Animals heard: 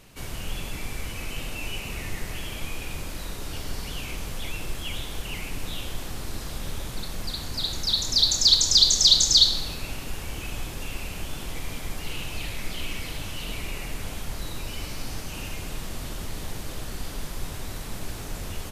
American Robin, Black-throated Blue Warbler, Ovenbird, Rose-breasted Grosbeak, Scarlet Tanager